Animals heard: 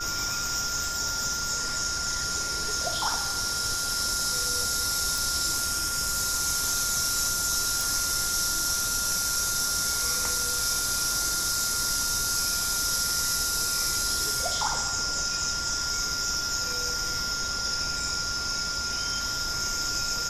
Hauxwell's Thrush, Russet-backed Oropendola